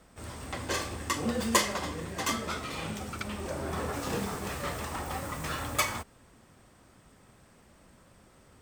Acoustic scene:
restaurant